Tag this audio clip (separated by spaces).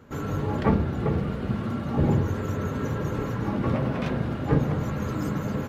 motor factory rumble industrial oil-pump machine heavy machinery derrick oil-rig